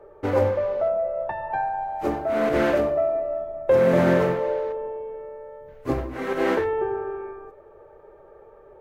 Can be use for gaming background videos or intro. I used Magix Music maker to make the beat.